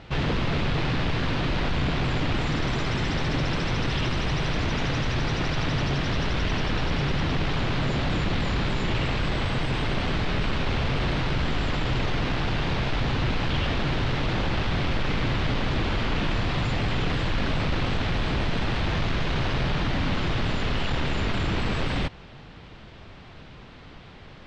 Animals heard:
Golden-crowned Kinglet, Red-breasted Nuthatch, Western Tanager